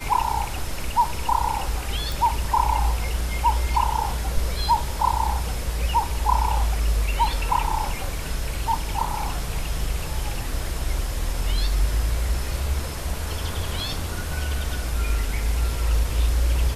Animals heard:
Gray-backed Camaroptera, Sulphur-breasted Bushshrike